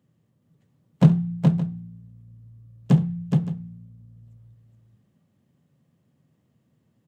hand hitting table
a fist hitting a table